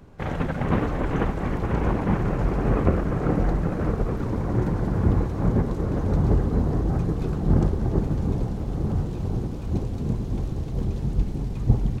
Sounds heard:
thunder, thunderstorm